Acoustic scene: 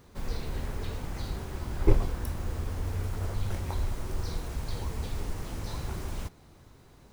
park